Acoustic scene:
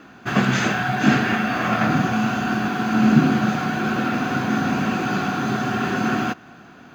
elevator